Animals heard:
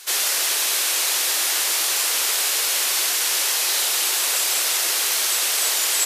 Golden-crowned Kinglet